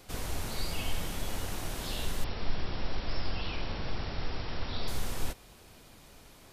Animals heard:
Red-eyed Vireo